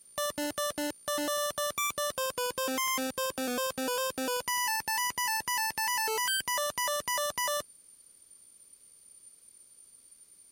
LSDJ At its best (well... ) I just bought the thing. Lay off these rythms Kids....
c64, chiptunes, glitch, kitchen, little, lsdj, me, nanoloop, sounds, table